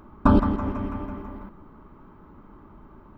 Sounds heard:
organ, keyboard (musical), musical instrument, music